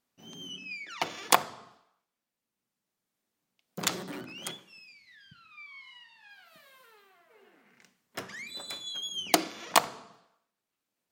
Opening and closing my door with engaging the doorknob latch